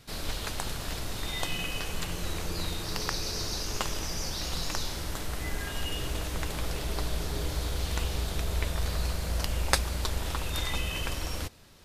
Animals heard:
Black-throated Blue Warbler, Chestnut-sided Warbler, Ovenbird, Wood Thrush